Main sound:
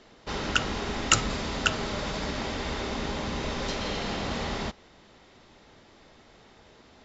valve